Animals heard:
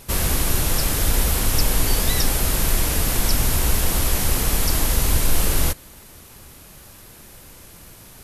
Hawaii Amakihi, Warbling White-eye